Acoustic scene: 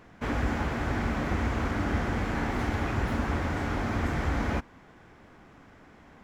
subway station